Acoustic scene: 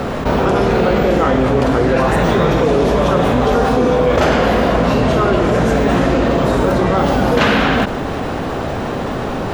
crowded indoor